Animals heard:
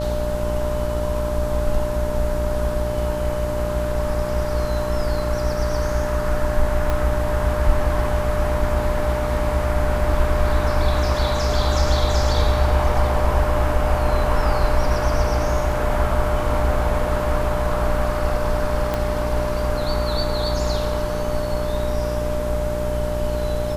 Black-throated Blue Warbler, Black-throated Green Warbler, Blue Jay, Chipping Sparrow, Hooded Warbler, Ovenbird